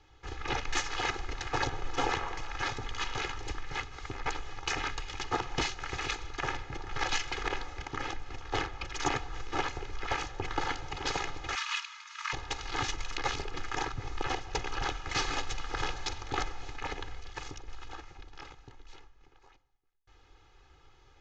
Footsteps on the gravel in the tunnel
Tunel, Walking